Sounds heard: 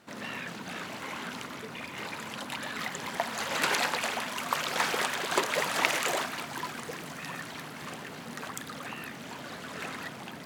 gull and seagull, waves and surf, bird, wild animals, animal, ocean, water